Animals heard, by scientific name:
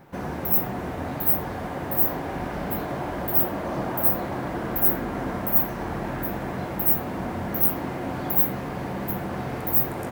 Poecilimon luschani